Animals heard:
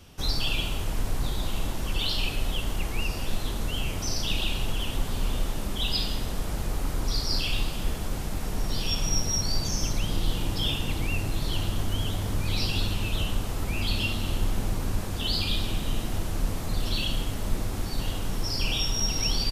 Black-throated Green Warbler, Red-eyed Vireo, Rose-breasted Grosbeak